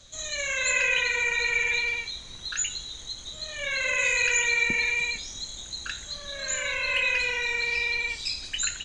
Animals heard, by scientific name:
Leptodactylus podicipinus, Physalaemus albonotatus